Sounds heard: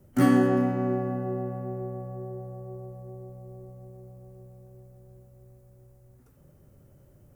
acoustic guitar, strum, guitar, plucked string instrument, musical instrument, music